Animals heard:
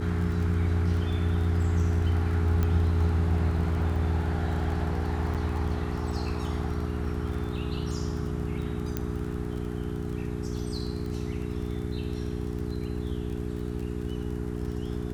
Gray Catbird, Ovenbird